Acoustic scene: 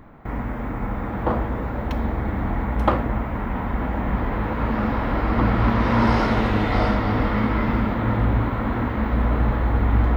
residential area